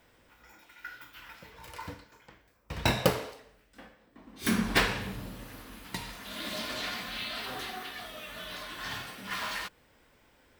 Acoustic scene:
restroom